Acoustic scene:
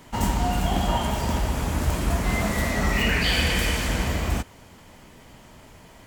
subway station